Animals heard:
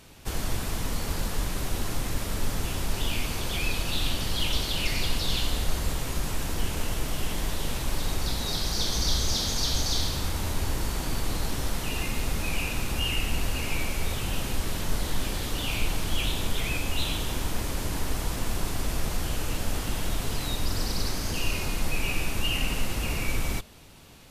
American Robin, Black-throated Blue Warbler, Black-throated Green Warbler, Ovenbird, Scarlet Tanager